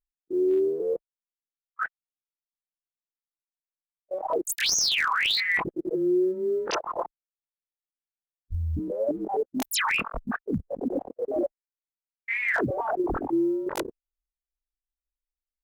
Robot R2D2 Droid
A very own R2D2 droid from the classic Star Wars.